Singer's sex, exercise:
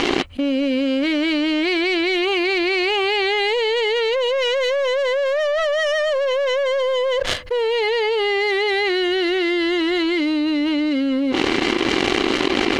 female, scales